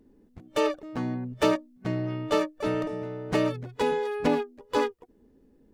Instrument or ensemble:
acoustic guitar